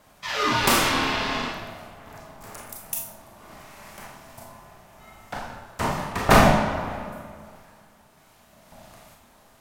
Squeaky door opens to a reverberant doorway hall, then closing and a few footsteps. Soundman OKM mics into Sony PCM M10